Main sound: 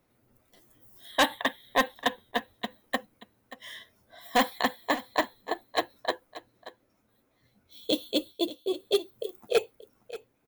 laughter